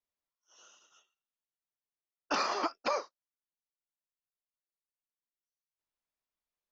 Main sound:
cough